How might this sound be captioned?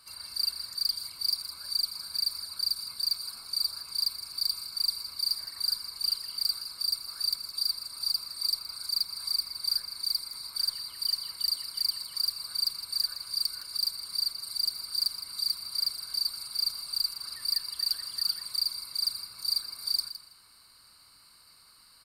COUNTRY NIGHT CRICKETS
At a friend’s garden at night (23h12). Les Ravières (center of France) , 2018/5/26. Recorded with a Rode NT4, Sound Devices 302 and Olympus LS 100, flat, countryside mood with a lots of crickets (le « grillon bourbonnais »), frogs at the background and sometime an owl.
ambience, field-recording